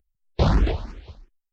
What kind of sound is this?
This is a little cartoon thud.